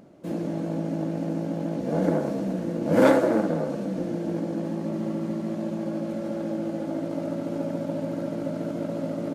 Maserati GranTurismo S, V8 engine starting, revving and idling.
start, GranTurismo, motor